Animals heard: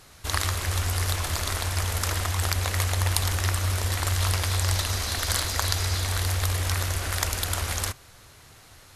Ovenbird